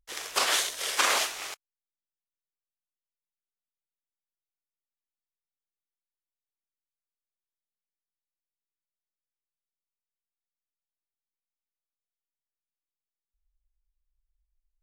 Walking foley performance 4
Extended foley performance, starts at for the movie "Dead Season."
dead-season, floor, foley, shoe, step, walk